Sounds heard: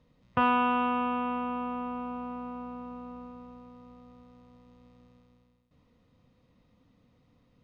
electric guitar, guitar, plucked string instrument, musical instrument, music